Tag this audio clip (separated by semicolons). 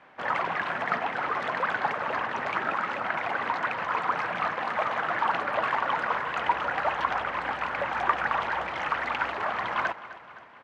water; Current; brook; Rivers